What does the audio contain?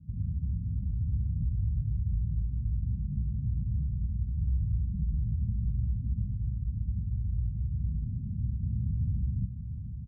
october the mexico SUN arrived to stay
future, radio, sounds, space, star, SUN, wave